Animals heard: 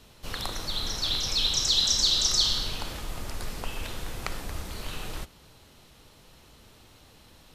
Ovenbird, Red-eyed Vireo